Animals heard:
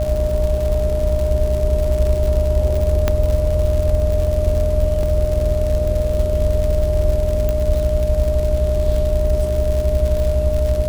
Red-eyed Vireo